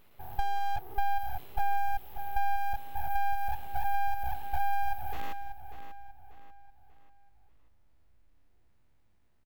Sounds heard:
telephone, alarm